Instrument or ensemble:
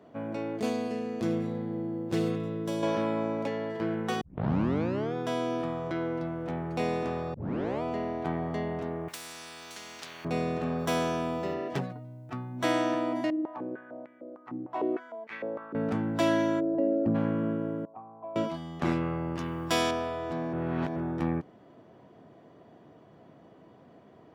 acoustic guitar